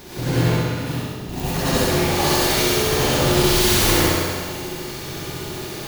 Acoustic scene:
elevator